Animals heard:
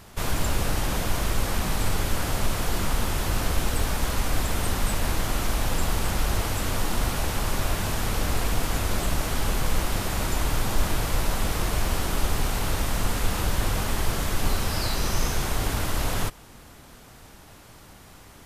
Black-throated Blue Warbler